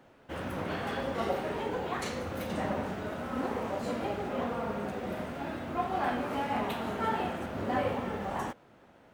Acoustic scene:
restaurant